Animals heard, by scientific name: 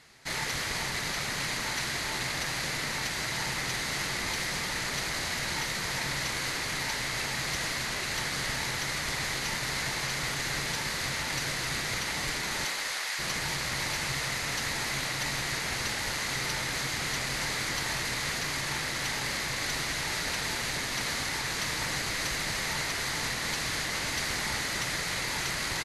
Tettigonia viridissima